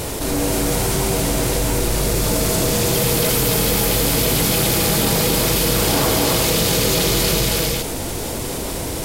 Dishwasher water
Close up on the water of a dishwasher.
sink, UPF-CS14, dishwasher, campus-upf, field-recording, water